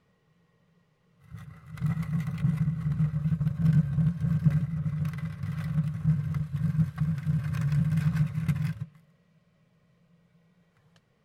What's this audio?
stone on stone ST
dragging a sandstone over a similar stone